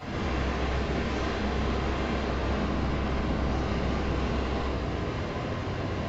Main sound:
fan